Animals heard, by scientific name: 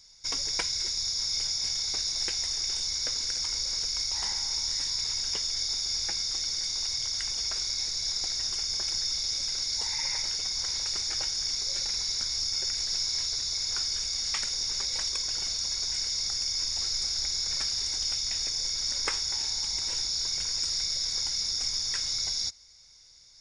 Boana albopunctata